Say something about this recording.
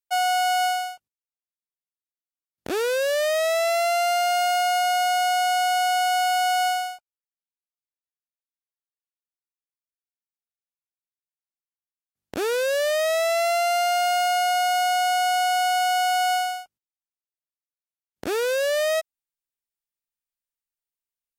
Loud Emergency Alarm
I cannot find this anywhere else, so here it is. Ripped from my school alarm system.
alarm, horn, warning, alert, sirens, emergency, klaxon, siren